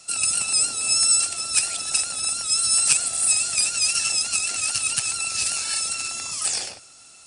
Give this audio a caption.
OP Bohrer 17
Geräusche aus einem Operationssaal: Drill noise with clinical operating room background, directly recorded during surgery
surgery, Theater, clinical, Ger, OP, Klinischer, Operationssaal, noise, Operating, OR, usche